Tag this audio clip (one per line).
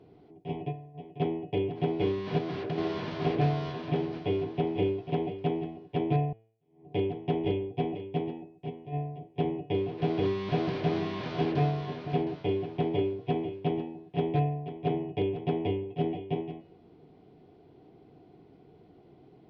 amp
amplifier
effect
electric-guitar
gate
gated
guitar